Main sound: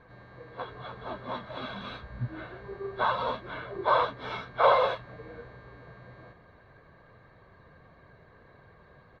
sniff